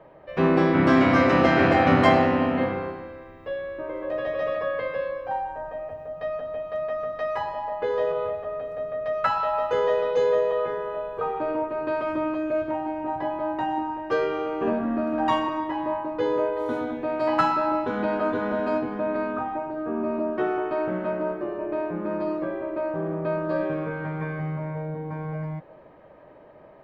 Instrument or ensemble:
solo piano